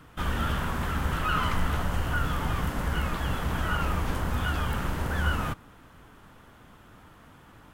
3D DIY Binaural Dummy head recording.
Set up to record something else in light rain, someone let some fireworks off. (behind, ~1 mile )
Several loud bangs wake up some seagullls.(managed to catch the last three bangs on record)
Roland Quad Capture to PC